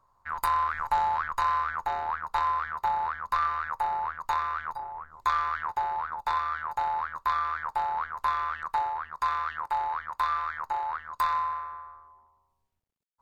Jaws Harp- Short phrase
A short phrase of a jaws harp being played for a kind of western sound. Recorded with a behringer C2 pencil condenser into an m-audio projectmix i/o interface. Very little processing, just topped and tailed.
Jaws, silly, cartoon, cowboys, western, harp